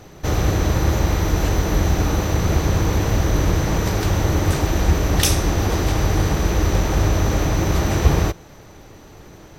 Trainstation stopping train
Field recording of an electric train stopping at a Dutch trainstation.
Platform, Train